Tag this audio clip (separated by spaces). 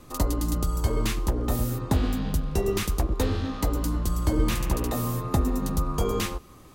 electro electronic loop music synth